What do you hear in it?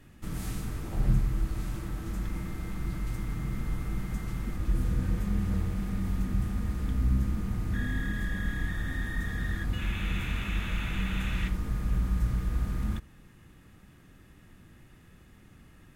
Faksi, vastaanotto / Fax, receiving a text message (Canon)
Faksilla vastaanotetaan viesti, tekstiviesti. (Canon).
Paikka/Place: Suomi / Finland / Nummela
Aika/Date: 21.10.1991
Field-recording, Communications, Facsimile, Telecommunications, Tehosteet, Finnish-Broadcasting-Company, Yleisradio, Suomi, Faksi, Tietoliikenne, Soundfx, Yle, Finland, Fax